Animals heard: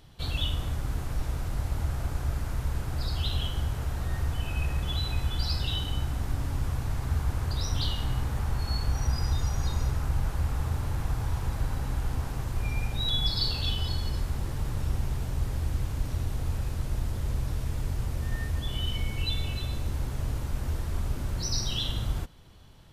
Hermit Thrush, Red-eyed Vireo